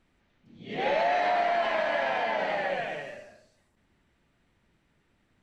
Audience Unison Yes
Recorded with Sony HXR-MC50U Camcorder with an audience of about 40.
crowd, audience, yes, unison, mob